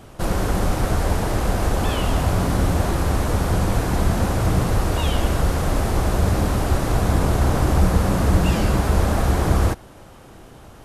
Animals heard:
Yellow-bellied Sapsucker